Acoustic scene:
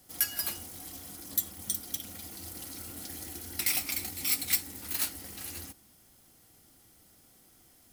kitchen